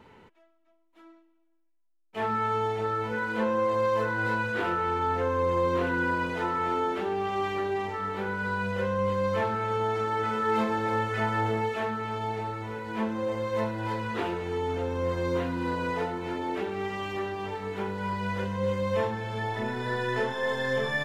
Uplifting Dramatic Soundtrack - War Around Us
score, timpani, cinematic, music, film, dramatic, emotional, epic, atmosphere, ambient, outro, classical-music, battle, orchestral, misterbates, violin, theme, orchestra, best, movie, sypmhonic, free, soundtrack, strings, war, hans-zimmer